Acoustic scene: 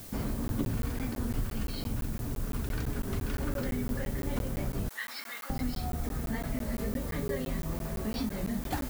bus